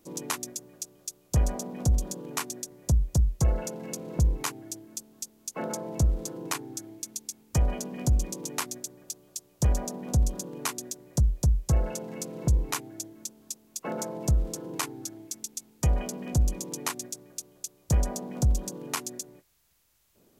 piano hip hop trap loop
Loop made in FL11 with a few piano notes + some drums.
This is my mastering chain test which i am working on for some time now.